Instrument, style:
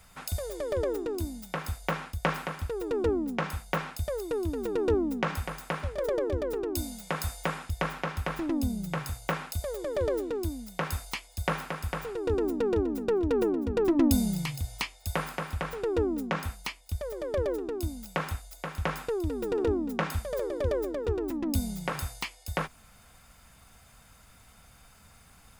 drum kit, latin